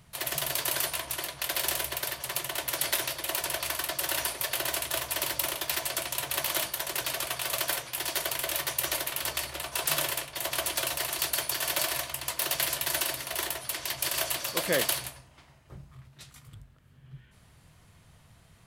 In Man of La Mancha a moving stairway descends to the stage. I made a loop of chain hung over a catwalk railing, and running over a peace of conduit. I recorded the sound as a stage hand ran the chain over the rail. Chains Reversed is the reversed version. I played both versions at the same time and stopped it with the Stairway down sound.
Catwalk, ManOfLaMancha, Moving, Stairway